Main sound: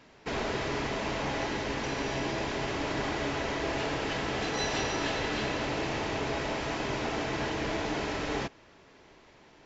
fan